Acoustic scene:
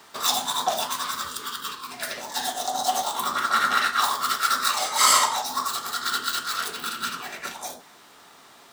restroom